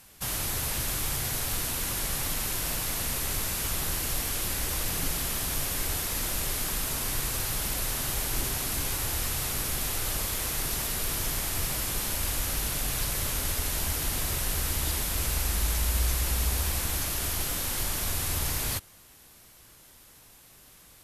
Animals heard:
House Finch